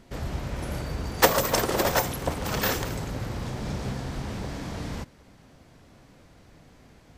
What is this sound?
Street Ambience (Bicycles!), Amsterdam, NL
Couple of recordings of the streets of Amsterdam, medium to heavy traffic - lots of bikes and scooters!
city, moped, noise, people, bike, pedaling, road, urban, ambient, street, scooter, field-recording, freewheel, traffic, bicycle, cars, town, ambience